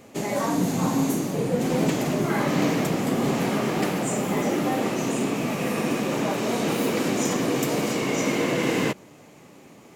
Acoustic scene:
subway station